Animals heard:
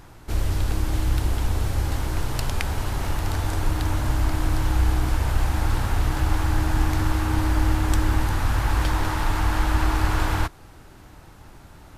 Hermit Thrush